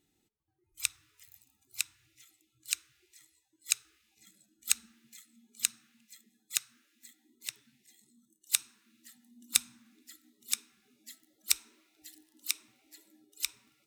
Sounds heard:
scissors, domestic sounds and home sounds